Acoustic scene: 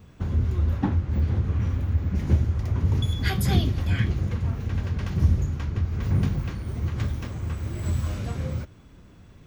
bus